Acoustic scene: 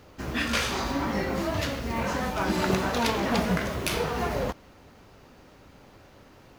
crowded indoor